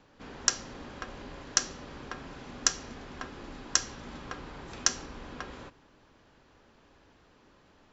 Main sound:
valve